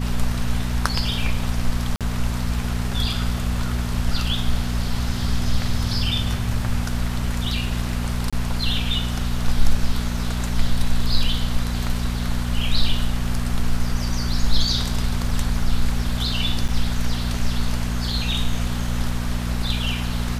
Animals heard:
Black-and-white Warbler, Chestnut-sided Warbler, Ovenbird, Red-eyed Vireo